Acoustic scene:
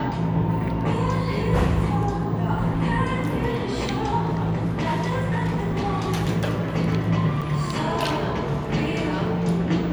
cafe